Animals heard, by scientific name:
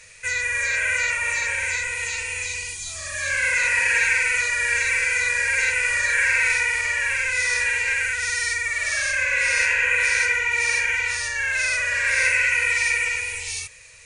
Physalaemus albonotatus